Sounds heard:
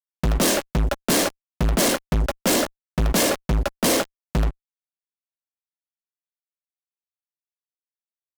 drum kit, percussion, musical instrument, music